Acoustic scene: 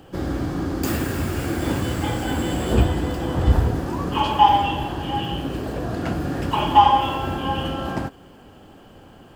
subway